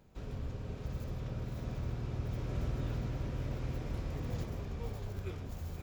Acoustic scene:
bus